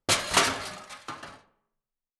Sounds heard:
crushing